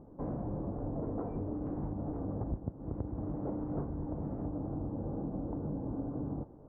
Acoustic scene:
elevator